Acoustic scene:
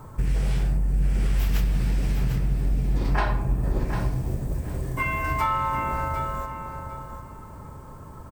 elevator